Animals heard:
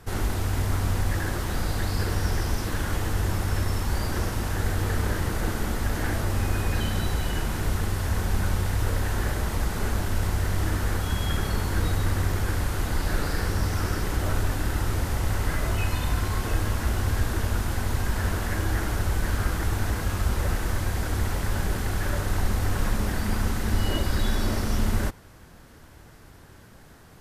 Black-throated Green Warbler, Hermit Thrush, Northern Parula